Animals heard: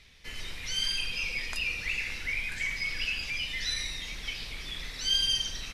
Apapane, Iiwi, Red-billed Leiothrix